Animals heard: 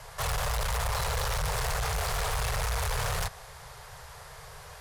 Gray Catbird